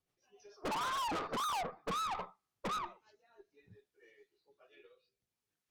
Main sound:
cough